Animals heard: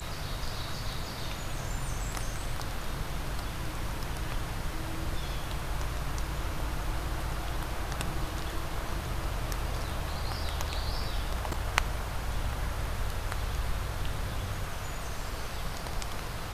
Blackburnian Warbler, Blue Jay, Common Yellowthroat, Ovenbird